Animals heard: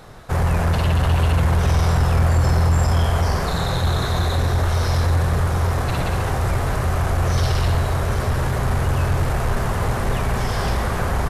Baltimore Oriole, Gray Catbird, Song Sparrow